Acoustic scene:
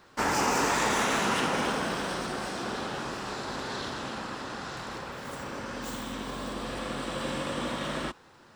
street